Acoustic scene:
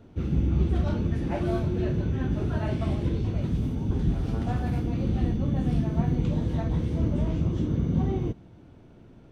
subway